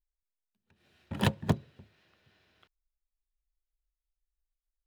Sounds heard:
car, motor vehicle (road), vehicle